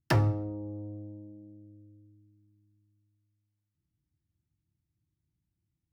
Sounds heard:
bowed string instrument, musical instrument, music